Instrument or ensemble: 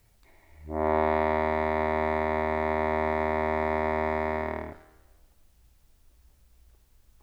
accordion